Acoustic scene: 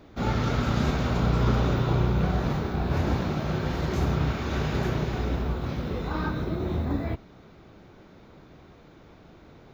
residential area